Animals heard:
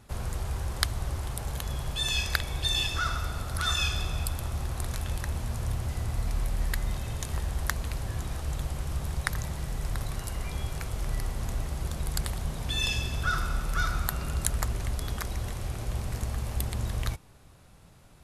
American Crow, Blue Jay, Wood Thrush